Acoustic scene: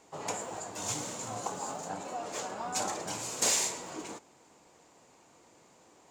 cafe